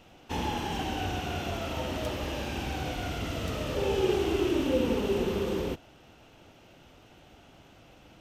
metro entering the station
metro train comes to station
..recorded with 2 Sennheiser MD 441 mics